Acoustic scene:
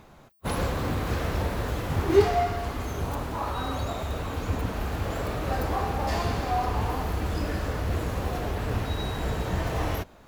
subway station